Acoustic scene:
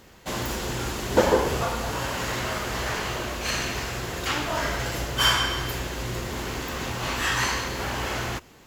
restaurant